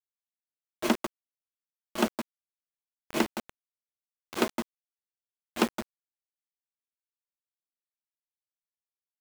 Opening (x5) and Closing (x5) a Metal Chest.
Gear: AKG C411